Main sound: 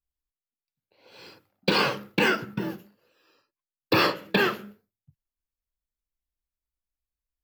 cough